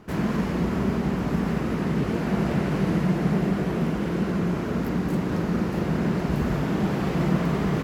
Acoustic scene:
subway station